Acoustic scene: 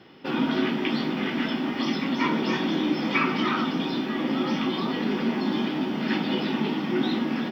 park